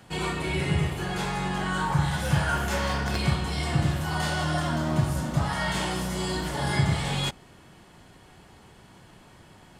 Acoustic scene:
cafe